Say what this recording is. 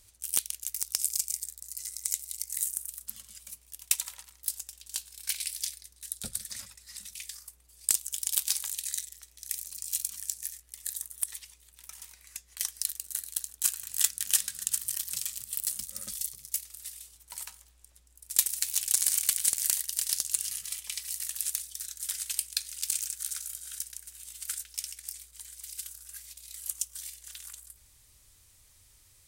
Crunching Leaves
Leaves being crunched but can sound like other things if needed
crackers, Crunching, Crunching-leaves, fall, Fire-crackers, Leaves, Outside